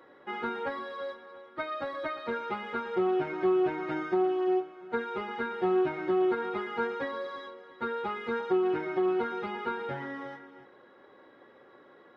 This is a techno-esc sample I created using FL Studio 12.